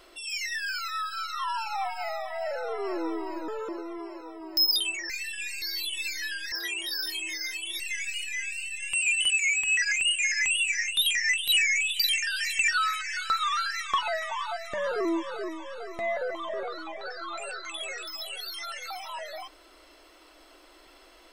Sick Synthetic Shooting Stars
A trippy FM bell / shooting star effect
effect, fall, FX, glissando, glitter, pitch, rise, shimmer, space, starfall, stars, synth, trippy